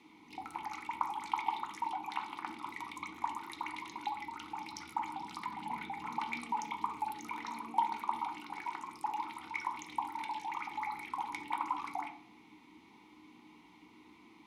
Single Small Fountain Recorded with Zoom H4